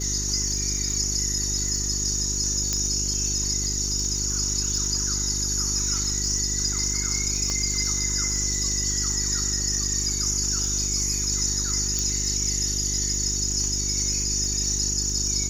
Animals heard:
Black-faced Antthrush, Dusky-capped Greenlet, Goeldi's Antbird, Gray-fronted Dove, Hauxwell's Thrush, Rufous-fronted Antthrush, Thrush-like Wren